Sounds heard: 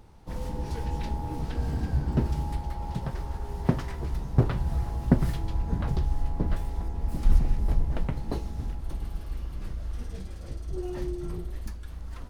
squeak, walk and footsteps, chatter, sliding door, hiss, train, rail transport, vehicle, human group actions, door, domestic sounds and home sounds